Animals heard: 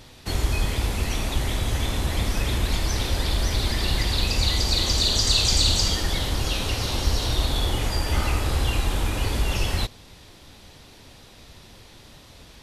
Gray Catbird, Northern Cardinal, Ovenbird, Song Sparrow